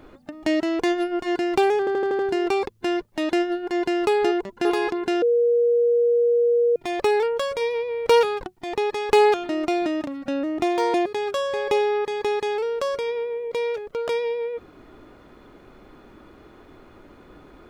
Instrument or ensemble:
acoustic guitar